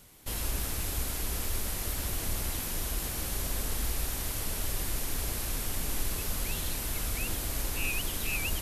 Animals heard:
Chinese Hwamei